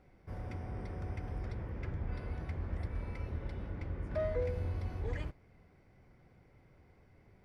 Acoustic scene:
car